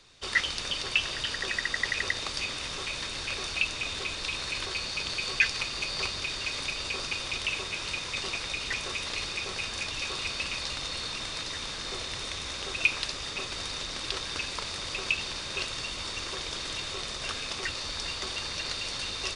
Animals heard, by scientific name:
Boana bischoffi, Boana faber, Sphaenorhynchus surdus